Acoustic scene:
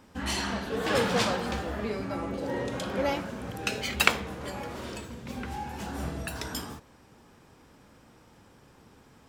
restaurant